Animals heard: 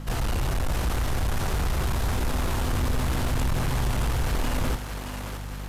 Tufted Titmouse